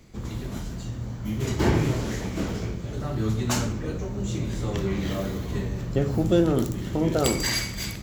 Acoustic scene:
restaurant